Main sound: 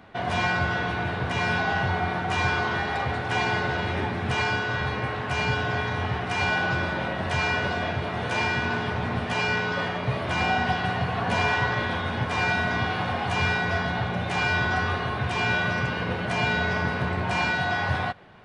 bell